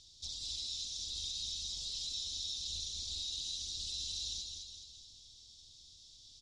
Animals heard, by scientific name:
Psaltoda plaga